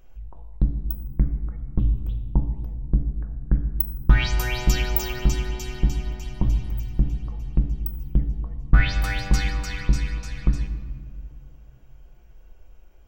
A 13 second loop, simple beats and echoes with panning bass stabs. Free for all. Enjoy!
industrial, ambient, simple, loop